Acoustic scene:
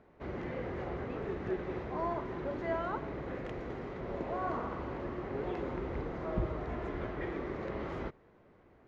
crowded indoor